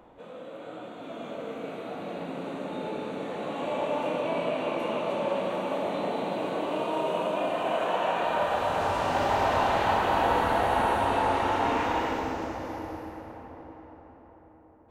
2001 voices(edit)
Same as 2001 voices reverb, but shorter.
and
sci-fi, human, soundeffect, chorus, effect